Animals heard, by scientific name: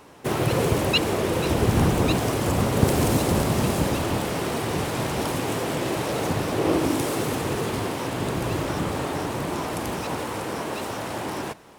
Gryllus bimaculatus